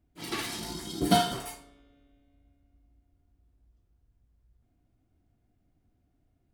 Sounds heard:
dishes and pots and pans, domestic sounds and home sounds